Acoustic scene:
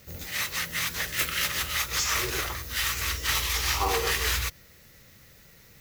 kitchen